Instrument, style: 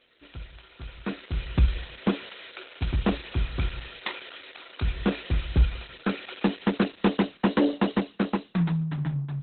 drum kit, rock